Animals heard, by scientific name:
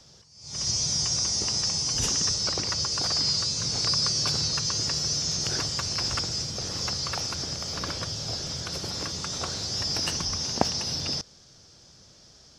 Thopha saccata